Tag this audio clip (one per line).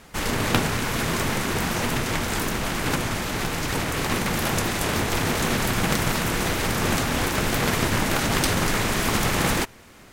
rain
rainy
water
weather